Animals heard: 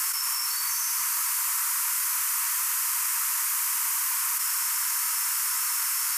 Black-throated Green Warbler